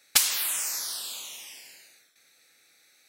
Balloon deflating 1
Sounds like something poking a hole in a balloon and letting it fly as it deflates, or when an air compressor fills up a tire or another inflatable object such as an expandable tube. Created using SFXR
8-bit, air, sfx, cutting, balloon, balloons, spike, computer, noise, arcade, poke, game, chip, retro, video-game, sfxr, deflation